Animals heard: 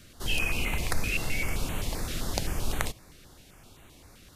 American Robin